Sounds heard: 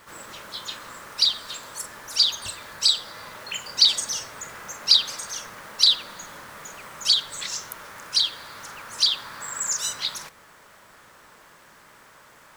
chirp and tweet, bird vocalization and bird call and bird song, bird, wild animals, animal